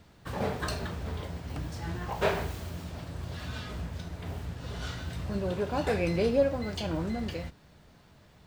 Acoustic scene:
restaurant